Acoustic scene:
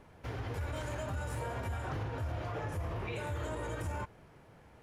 cafe